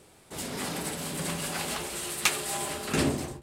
closing elevator doors 1
The sound of closing elevator doors in a hotel.
close, door, closing, lift